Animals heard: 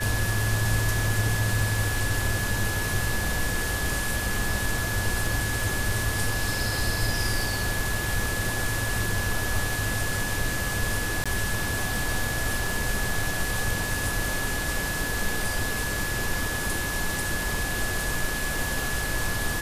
Orange-crowned Warbler